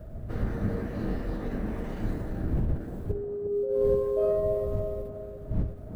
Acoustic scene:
elevator